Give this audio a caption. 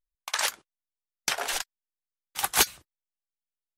m4a1 or m16 reload sound
reload sound of the m4a1/m16
M16, M4a1, reload